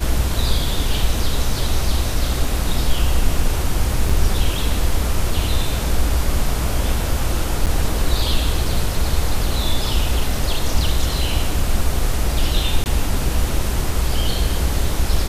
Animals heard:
Blue-headed Vireo, Ovenbird